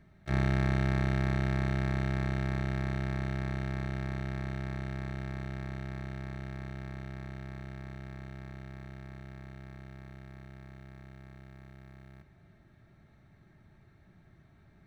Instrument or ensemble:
clavisynth